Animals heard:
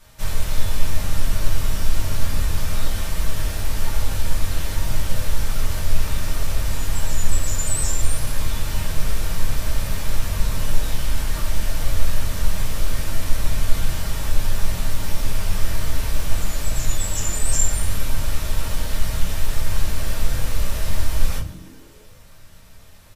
Black-throated Green Warbler, Blackburnian Warbler